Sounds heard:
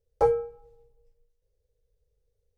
dishes and pots and pans, domestic sounds and home sounds